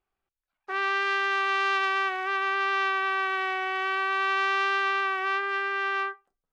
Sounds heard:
trumpet, brass instrument, musical instrument, music